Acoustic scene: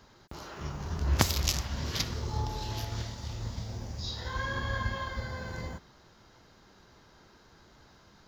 elevator